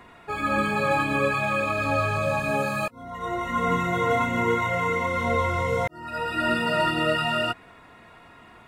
Dreamy. Wave
A short dreamy sound perfect for a videogame.
calm, creepy, magic, meditation, music, noise, piano, spa, study, wave, Zen